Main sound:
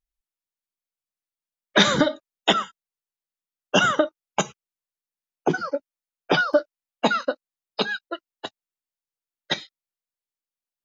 cough